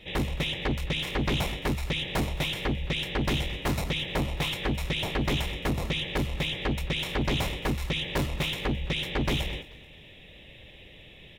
Copyc4t loops 00
A simple loop @ 120 bpm created using sounds from this pack by copyc4t.
Cut out small interesting portions of copyc4t's sounds in Audacity, applied a low cut filter to remove anything below 100Hz and, in some cases, a fade-out.
These tiny sounds were then loaded into ReDrum in Reason and created a simple pattern (only 3 sounds). Some of the sounds were sent through effects: Digital Reverb, Scream4Distortion bitcrusher, Aligator sequenced filter.
All the sounds used for this loop came from this sample by copyc4at
120bpm, dare-26, image-to-sound, loop, loopable, percussion, picture-to-sound, seamless-loop